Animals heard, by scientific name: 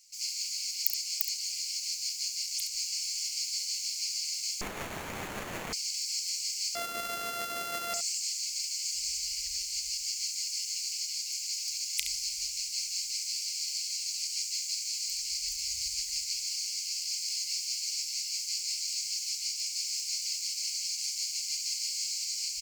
Tylopsis lilifolia